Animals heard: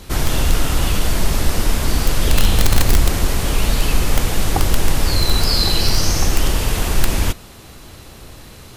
Black-throated Blue Warbler, Eastern Wood pewee